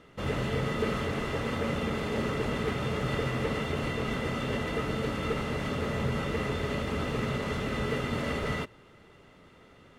Funicular cable car
Recording of the funicular that goes from Locarno to The Madonna del Sasso.
Recorded in Ticino (Tessin), Switzerland.
cable, car, engine, field-recording, fieldrecording, funicular, ropeway, switzerland, tessin, ticino, vehicle